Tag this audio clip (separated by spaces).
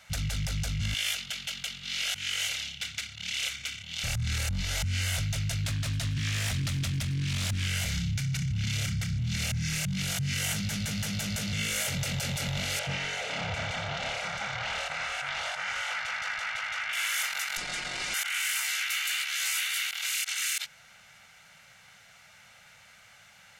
Dream Vocals Melodic Fast Heavy Lead Pad Drums 179BPM Drum Rythem Loop Bass DnB DrumNBass DrumAndBass dvizion Synth Beat Vocal